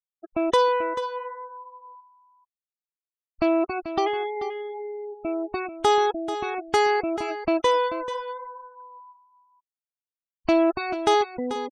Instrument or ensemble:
acoustic guitar